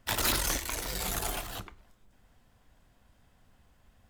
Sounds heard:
tearing